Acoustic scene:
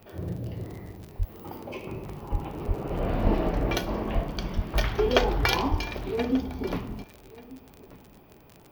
elevator